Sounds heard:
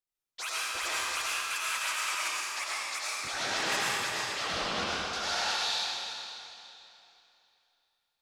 scratching (performance technique), musical instrument, music